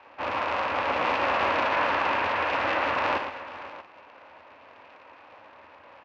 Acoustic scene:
street